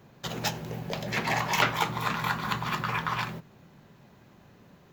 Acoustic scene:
restroom